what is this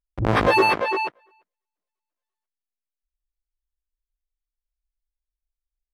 weird synth
A quirky synth note I made on a softsynth.
electric, synth